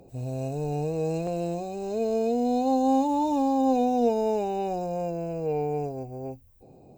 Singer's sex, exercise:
male, scales